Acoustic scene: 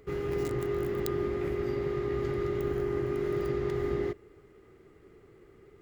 subway